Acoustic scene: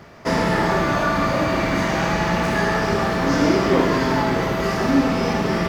cafe